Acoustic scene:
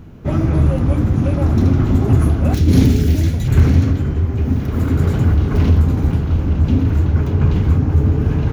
bus